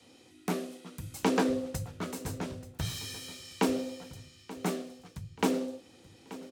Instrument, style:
drum kit, funk